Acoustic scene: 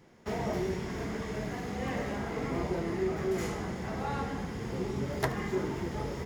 crowded indoor